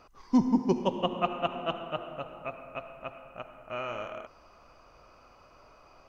Creepy laugh
A bony figure, clad in ghastly robes and armed with a deathly scythe, enters the room ready to kill its inhabitants.
Recorded using a microphone and my voice for my RPG Maker 2003 game "El Rufián de Akoria". Belongs to Dier Cranger, an non-player character and first boss of the adventure.
Strange, Creepy